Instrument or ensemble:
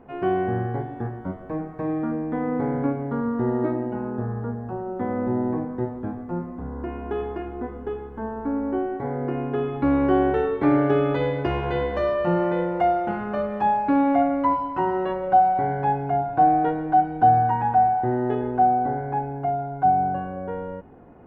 solo piano